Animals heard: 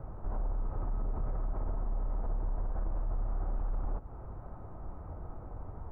Red-breasted Nuthatch